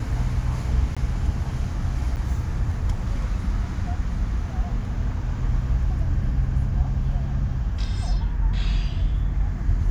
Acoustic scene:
car